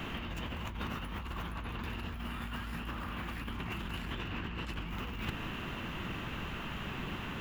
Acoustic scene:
park